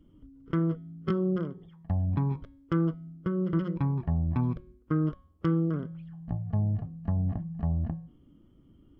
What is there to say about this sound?
Electric bass guitar loop 4 bpm 110
Thank you for listening and I hope you will use the bass loop well :-)